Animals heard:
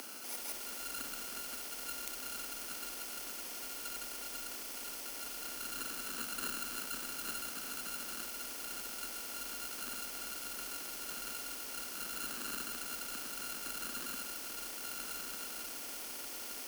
Band-rumped Storm-Petrel